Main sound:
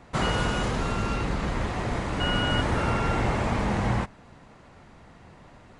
beep or bleep